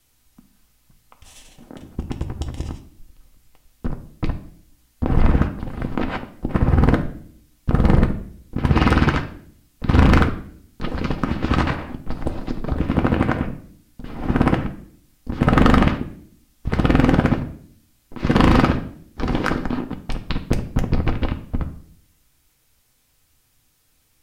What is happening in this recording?
touching a pc keyboard
perception, ambient, contact-mic